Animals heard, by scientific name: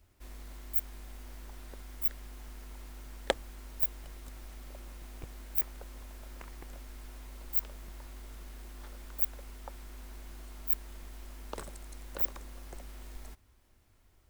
Phaneroptera falcata